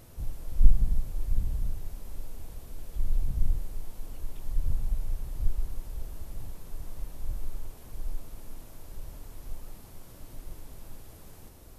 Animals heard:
Gray-crowned Rosy-Finch